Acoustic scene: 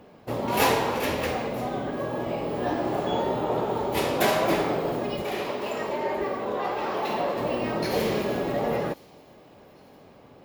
cafe